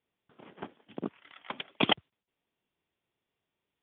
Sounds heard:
telephone, alarm